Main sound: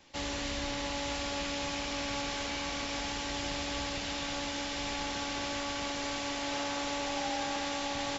fan